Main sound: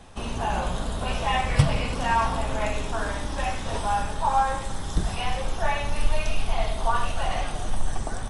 train